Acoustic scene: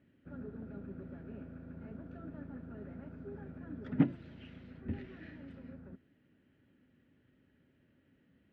car